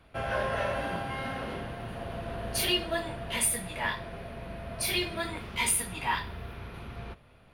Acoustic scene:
subway